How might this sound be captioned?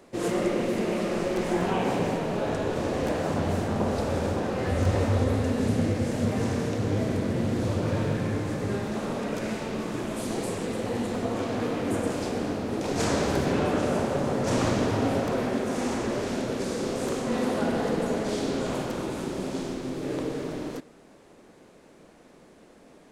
ambiance in a museum gallery: voices, footsteps, reverberation. Olympus LS10 internal mics. Recorded in Museo Nacional Reina Sofia, Madrid, Spain